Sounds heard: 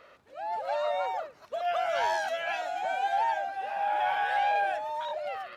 cheering, human group actions